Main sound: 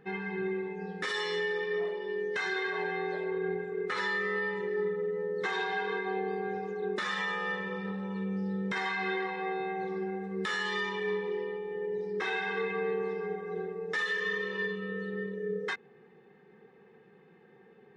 bell